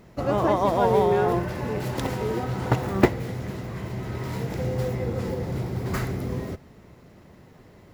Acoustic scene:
crowded indoor